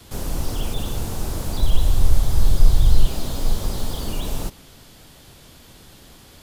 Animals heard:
Ovenbird, Red-eyed Vireo